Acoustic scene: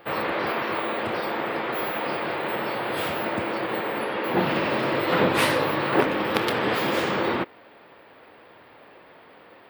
bus